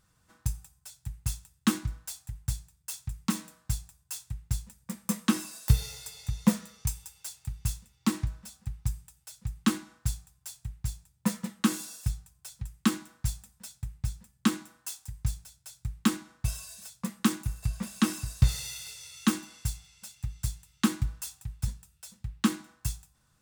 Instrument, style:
drum kit, hiphop